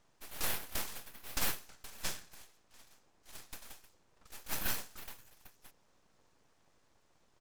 TCR Soundscape HCFR JulesLP-clement
France, Pac, Soundscapes